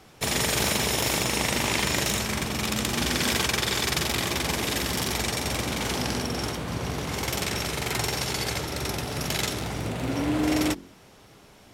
air hammer half close
roadworks taken from half close.